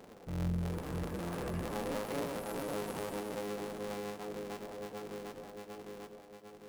Magic 3.Glitter+Arrival
While making an ambient track simulating a fortune teller's caravan, I designed 3 sounds in Pro Tools by layering and editing presets within Ambience and Soft Pads. They add a bit of magical flare when the tarot card reader turns over a card.
This sound can be used for any kind of transition, item acquisition, quest accomplished, or other quick sound effect which needs a light, magical quality.